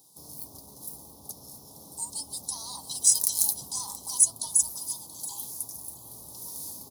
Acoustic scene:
car